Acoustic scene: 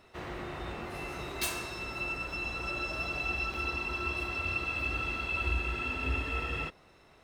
subway station